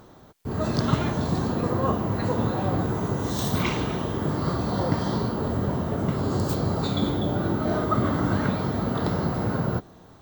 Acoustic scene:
park